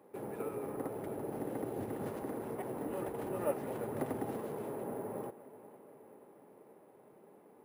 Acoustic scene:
car